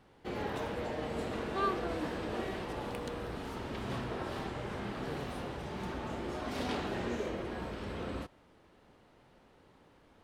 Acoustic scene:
crowded indoor